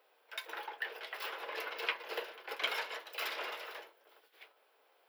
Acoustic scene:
kitchen